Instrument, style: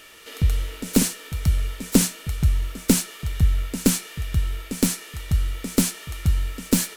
drum kit, rock